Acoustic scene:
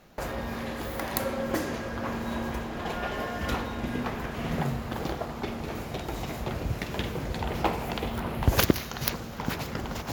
subway station